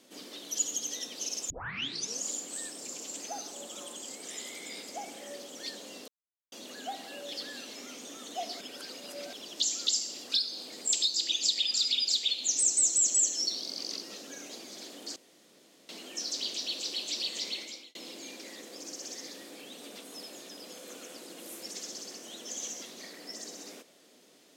20180322.Clippy.XLR.pair.105
Test recording of forest ambiance with lots of birds singing (Warbler, Serin, Blackbird, Cuckoo, Azure-winged Magpie, among others). Clippy XLR EM172 Microphone Matched Stereo Pair (FEL Communications) into Sound Devices Mixpre-3. Recorded near Hinojos (Huelva Province, S Spain). Noise traffic at 4 km is perceptible
birds, field-recording, forest, gear, nature, south-spain, spring